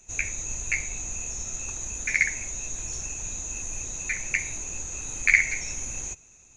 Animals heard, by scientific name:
Pithecopus azureus